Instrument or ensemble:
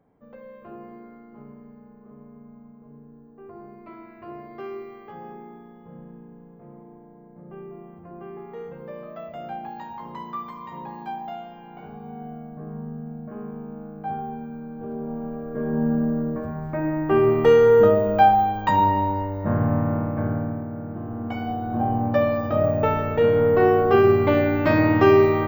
solo piano